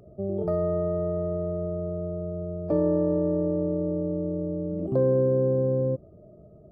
Song5 RHODES Do 3:4 80bpms
Rhodes, loop, blues, beat, bpm, Do, 80, Chord, rythm, HearHear